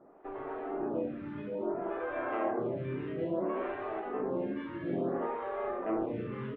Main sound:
trumpet